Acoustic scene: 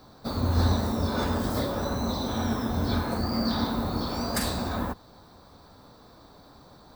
park